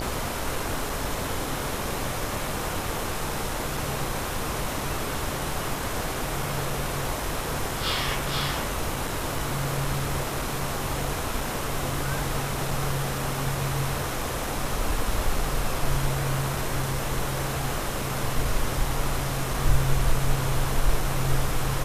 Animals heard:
Steller's Jay